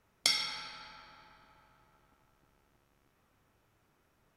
crash 2 bell 1
This is a crash from another 14" cymbal that was bent to hell but sounds really cool live.
almost like a trash can lol.
bell, crash, cymbal, live, loop, loops, rock, techno